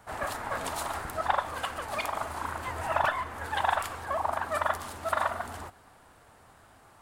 This is a group of male turkeys fighting. There are a variety of different sounds produced by the birds. I could not get the wind noise out of the recording. This was recorded using the built-in stereo mics on a Zoom H4n Pro Handy Recorder.